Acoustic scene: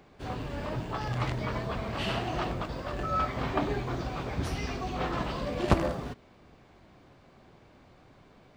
crowded indoor